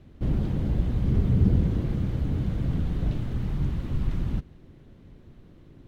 relámpago lightning lluvia rain
había una tormenta eléctrica por mi casa y de los varios audios que grabe uno es este
rayo, rumble, strike, thunder, weather